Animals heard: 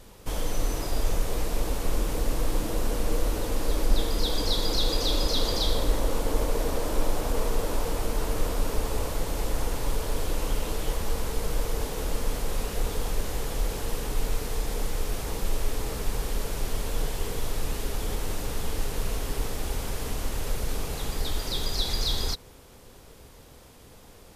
Black-throated Green Warbler, Ovenbird